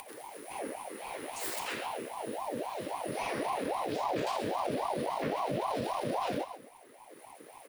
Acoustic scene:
elevator